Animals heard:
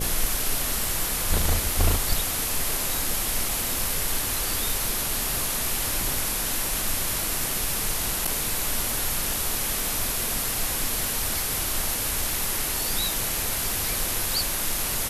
Hawaii Amakihi